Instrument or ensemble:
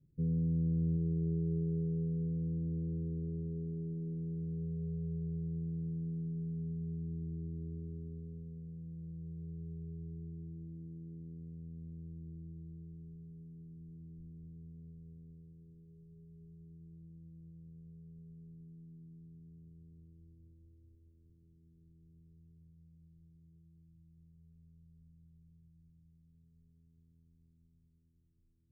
grand piano